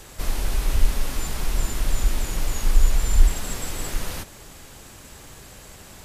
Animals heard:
Golden-crowned Kinglet